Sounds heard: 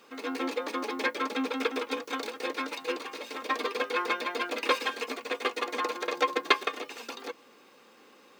bowed string instrument, musical instrument, music